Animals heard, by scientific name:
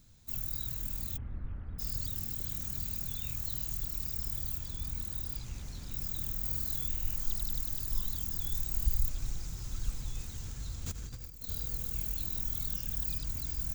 Bicolorana bicolor